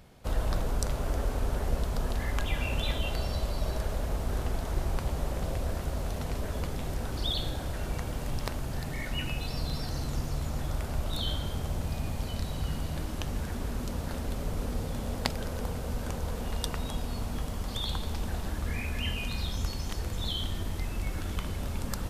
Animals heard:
Blue-headed Vireo, Hermit Thrush, Swainson's Thrush